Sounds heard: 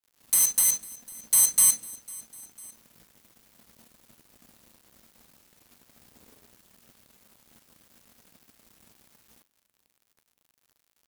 alarm